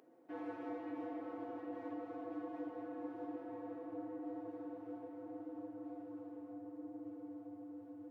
eerie bell
A kinda creepy bell sound that i made in audacity
ringing, bell, metalic, clang, clanging, gong, bong